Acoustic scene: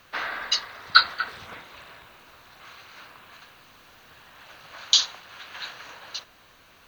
elevator